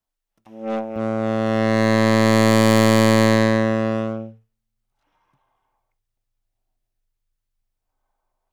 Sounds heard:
wind instrument and woodwind instrument, musical instrument, music